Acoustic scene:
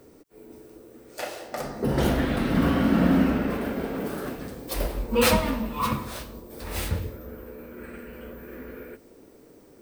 elevator